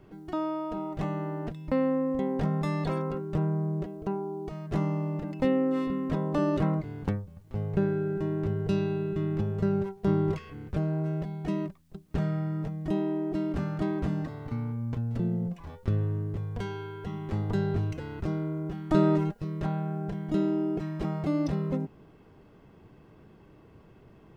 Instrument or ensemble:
acoustic guitar